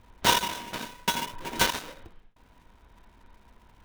Various sounds from around my kitchen this one being a china breadbin
breadbin, kitchen